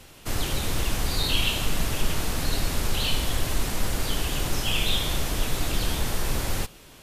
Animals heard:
Red-eyed Vireo